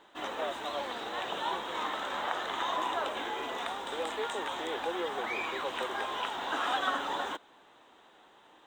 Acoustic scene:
park